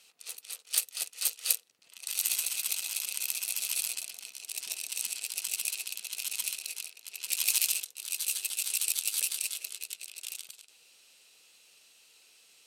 FX PEPPER MILL SHAKING
Shaking a pepper mill, sounds of whole pepper grains inside, medium quantity. Recorded with a Tascam Dr-40
kitchen, mill, pepper, percussive, shake, shaking, wood, wooden